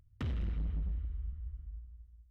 Climactic Boom
Created from some mash up and distortion of a bass drum sound. Good for climactic scenes in movies or songs.